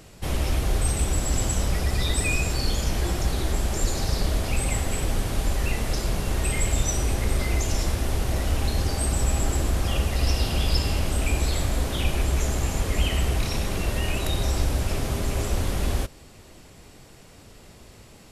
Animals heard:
Black-capped Chickadee, Gray Catbird